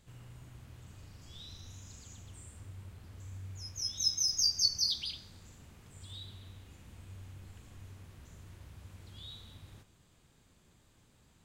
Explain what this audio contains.
A nice spring soundscape of birds in deep woods. I set my recorder on a sand-bar in the middle of a nice-sized creek, turned on the internal mics on my Zoom H4N and just let nature do the talking.
Recorded around 11 in the morning on a cloudy 71 degree day.